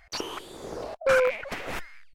A really strange FM patch that I made on my Nord Modular, he really has a mind of his own.
funny, nord, fm, modular, synth, noise